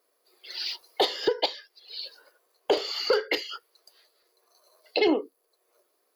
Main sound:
throat clearing